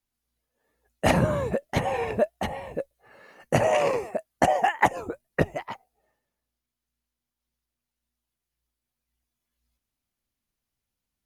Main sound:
cough